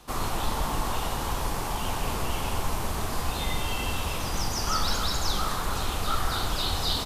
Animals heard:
American Crow, Chestnut-sided Warbler, Ovenbird, Red-eyed Vireo, Wood Thrush